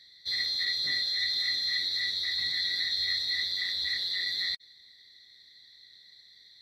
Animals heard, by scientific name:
Cyclochila australasiae